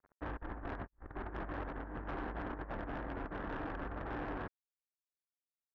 Recording of the doors releasing and locking while at a station on a tilt train.
Recorded using the Zoom H6 XY module.